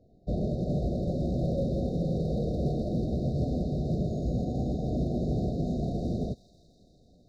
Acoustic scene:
subway station